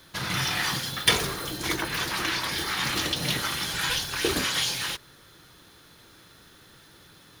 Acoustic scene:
kitchen